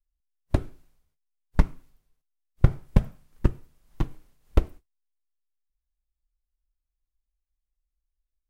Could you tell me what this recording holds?
Pillow Punch
I simply punched my pillow. Tried to take some of the static noise away. Hope it's useful.
fight, hit, kick, Pillow, Punch